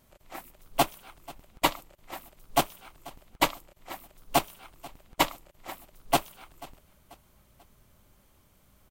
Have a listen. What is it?
walking on the gravel
earth, footstep, footsteps, gravel, ground, sand, steps, walk, walking